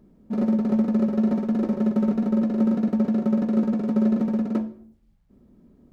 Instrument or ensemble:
snare drum